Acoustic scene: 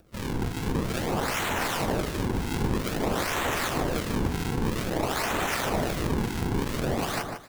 kitchen